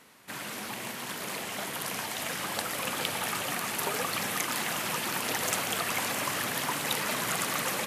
light stream with close up bubbling